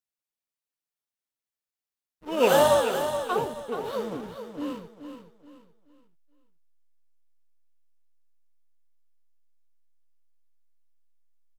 gasps small crowd
A small crowd of 5-6 voices (both male and female) gasping in surprise and alarm. Startled/disgusted/shocked tone. Two separate gasps are included.
alarmed, amazed, breath, crowd, disgusted, female, gasp, gasping, group, horror, inhale, male, scared, shock, shocked, startled, surprise, voice